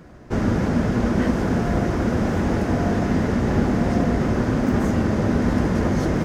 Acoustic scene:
subway